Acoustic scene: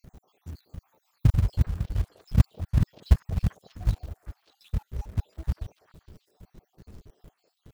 park